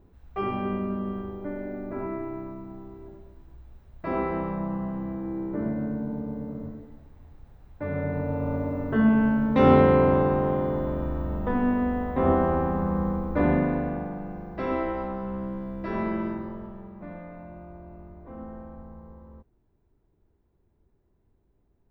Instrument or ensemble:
solo piano